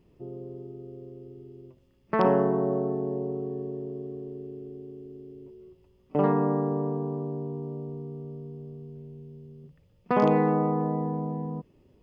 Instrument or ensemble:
electric guitar